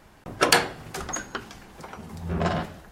Third raw audio of opening a wooden church door with a metal handle.
An example of how you might credit is by putting this in the description/credits: